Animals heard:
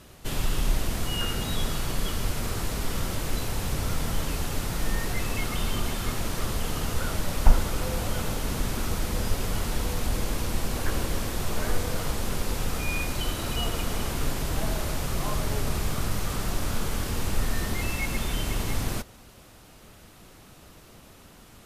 American Crow, Hermit Thrush